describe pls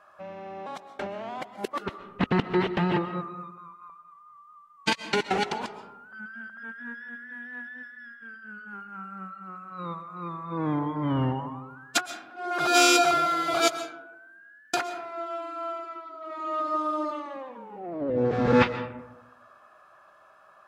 A wacom-tablet live improvisation of a spectral-analysis of a piano recording